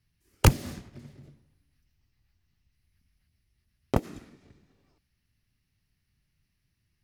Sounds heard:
fireworks, explosion